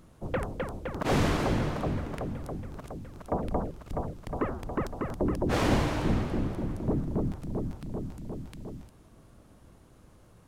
Noise & FM Hit
Modular Recording Of a Doepfer 9U Modular Synth
Noise -> Vactrol LoPass Gate
FM -> Vactrol Lopas Gate
Sequenced and controled by semi Random sequencer
Spring Reverb
Bell, Burst, doepfer, FM, modular, Noise, noodle, spring-reverb, Synth, Synthetic, Synthetizer, west-coast-synthesis